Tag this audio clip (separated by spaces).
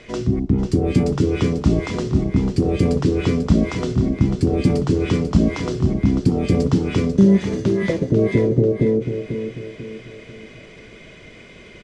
electronic-music vlog music vlogging-music vlog-music audio-library prism download-music free-music vlogger-music free-music-download download-background-music free-music-to-use sbt background-music syntheticbiocybertechnology